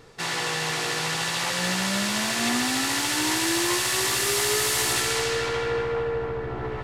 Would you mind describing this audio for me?
A rising pitch sound.
Trance, Pitch, Rising, Psytrance, FX, Dance